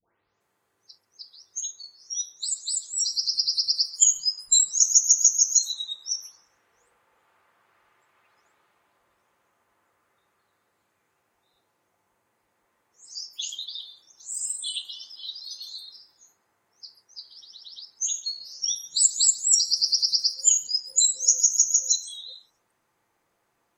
Dawn Lockdown 01
Dawn chorus from the back yard. Usually noisy, but the roads were quiet due to the lockdown May 2020. Manchester, UK.
ambience, field-recording, birds, nature, Dawn